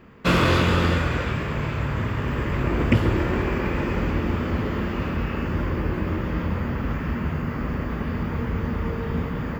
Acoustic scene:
street